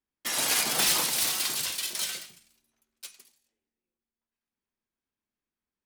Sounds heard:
shatter, glass